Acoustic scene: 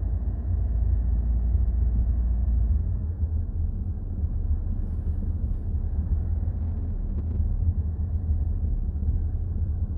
car